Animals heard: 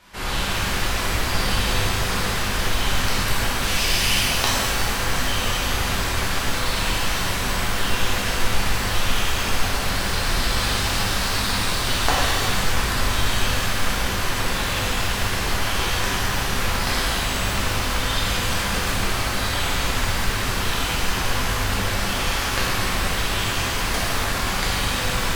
Ovenbird, Red-eyed Vireo